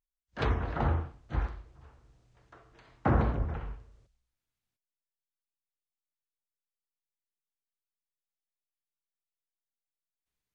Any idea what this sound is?
Door Opening And Closing
door opening and shutting - previously listed as car door by accident.
close, door, open